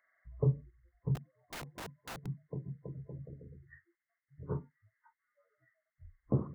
Bol lancé et qui roule sur bois
A bowl throw on a wood floor, and roll on the floor
Un bol lancé sur un parquet en bois qui y roule ensuite
Recorded with a ZOOM H2N - Cleaned
bol, lancer, choc, wood, roule, bowl, vaiselle, roll, sol, throw, bois, floor